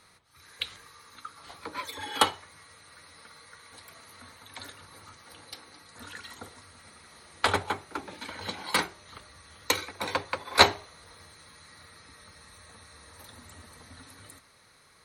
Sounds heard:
cutlery dishes, running water